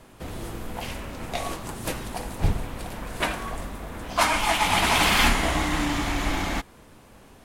ambiance sonore magasin
sound in a market with sound of walking people, doors and electronic sound of machines.
people, soundscape, walk, market